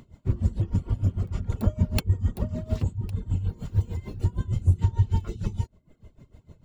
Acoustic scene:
car